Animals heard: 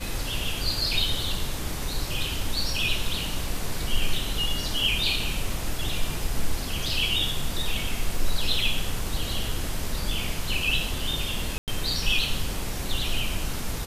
Black-throated Green Warbler, Red-eyed Vireo, Wood Thrush